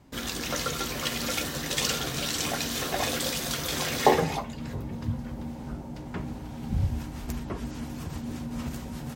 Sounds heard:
running water